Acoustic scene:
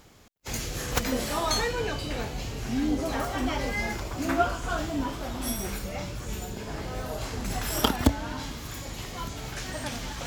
restaurant